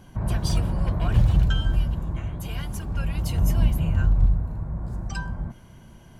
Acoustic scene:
car